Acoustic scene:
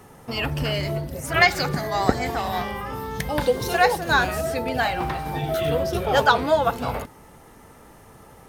crowded indoor